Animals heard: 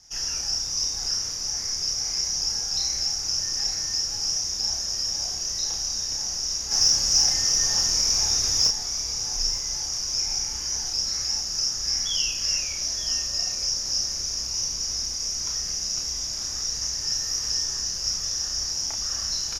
Black-faced Antthrush, Collared Trogon, Gray Antbird, Hauxwell's Thrush, Mealy Parrot, Ringed Antpipit, Thrush-like Wren